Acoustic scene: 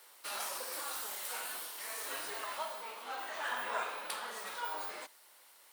crowded indoor